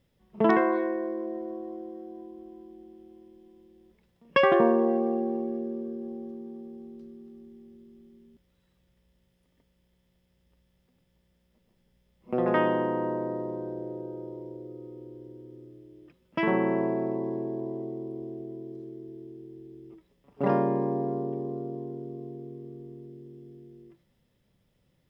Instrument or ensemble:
electric guitar